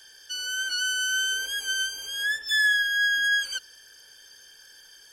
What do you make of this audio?
Violin pain
Recording of a Violin
Acoustic, Instruments, Violin